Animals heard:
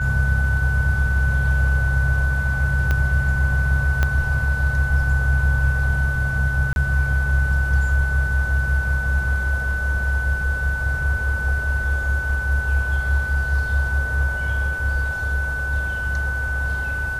Gray Catbird